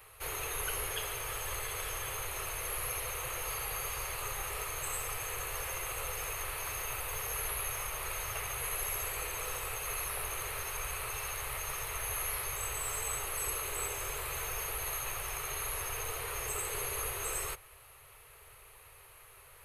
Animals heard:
unidentified bird